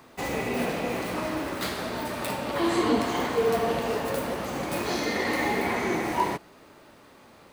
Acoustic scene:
subway station